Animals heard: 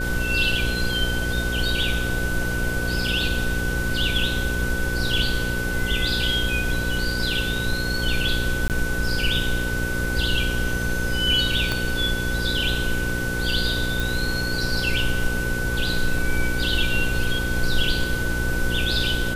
Black-throated Green Warbler, Eastern Wood pewee, Hermit Thrush, Red-eyed Vireo